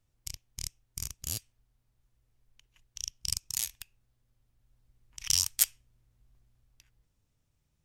Knife-Spoon2
Using a serrated knife on the edge of a small spoon, recorded with Neumann TLM103